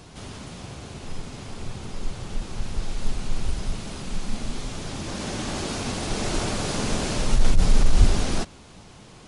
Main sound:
wind